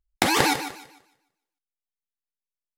Retro Game Sounds SFX 52
shooting, effect, sfx, gamesound, sounddesign, Shoot, soundeffect, sound, fx, pickup, gameaudio, Sounds